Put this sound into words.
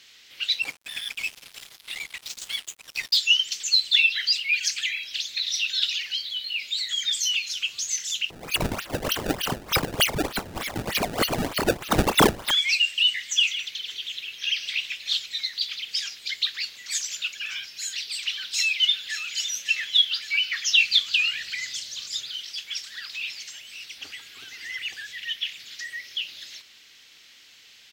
Blackcap singing amazingly, other birds in background, just a couple minutes. I recorded several hours of this which I can upload if you really like, that would give me be the perfect excuse to get on top of the uploaders :-)